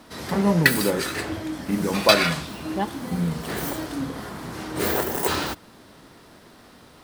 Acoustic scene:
restaurant